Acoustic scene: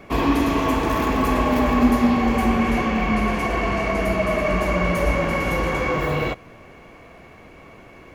subway station